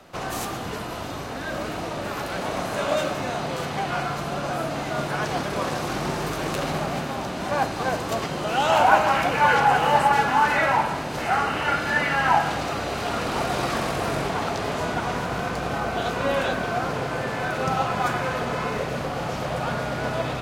market ext Palestine arabic voices vendors throaty traffic good movement shopping carts pushed past orange vendor on PA sounds like prison guard Gaza 2016
market, traffic, vendors